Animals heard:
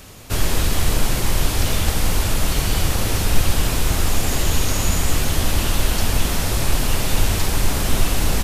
Unknown